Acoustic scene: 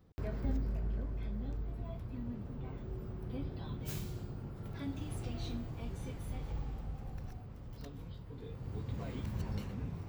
bus